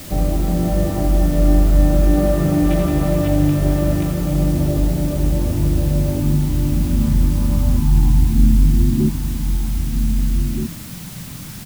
Transitional pad sound created through piano recording and stretched.
Vst effects added on top to add more surreal ambiance.
For more similar sounds visit my old account. Cheers/Bless
Dreamscape, Wave, soundscape, ambient, ambiance, Elementary, vst